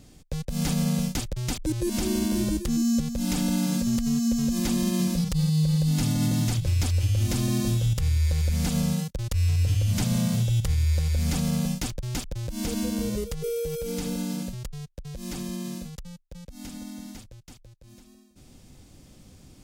Lost Moons -=- Mirroring
An 8bit tune designed with Denver in mind.... o_0